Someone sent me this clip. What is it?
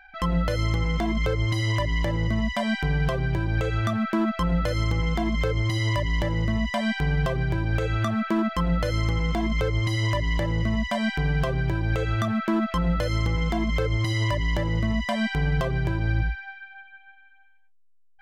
Tisserand-80thAsianDramatic
loop, movie, instrumental, ambience, jingle